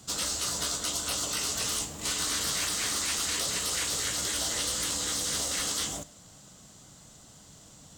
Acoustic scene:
restroom